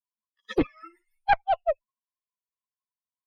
A witchy laugh.